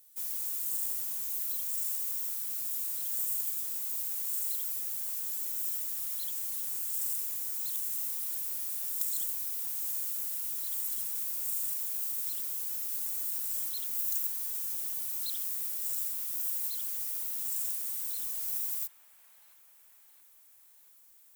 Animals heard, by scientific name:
Pholidoptera femorata